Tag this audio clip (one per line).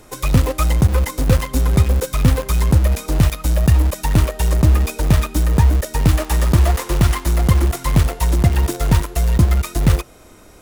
loop
thick
backgroud